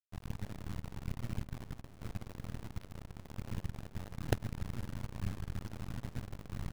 1108 CLEAVER-D#-1-TMc
samples have note mapping data embedded in them and will automatically map to the proper keyboard keys in a sampler. Europa's wavetable technology enables sounds to span a wider range than straightforward sampling technology without "munchkinization". samples are looped to play indefinitely. thank you sugu14 for such nice samples to work with!
hit, metal